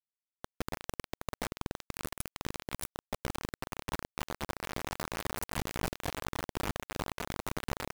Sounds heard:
bus, motor vehicle (road), vehicle